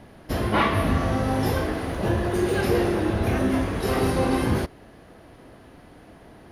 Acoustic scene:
crowded indoor